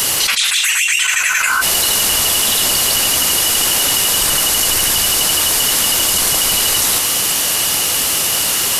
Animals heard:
Black-headed Saltator